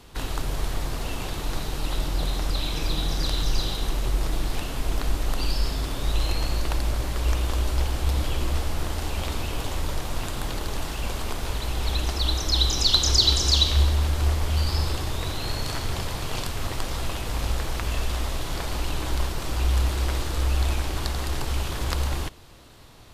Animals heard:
Eastern Wood pewee, Ovenbird, Red-eyed Vireo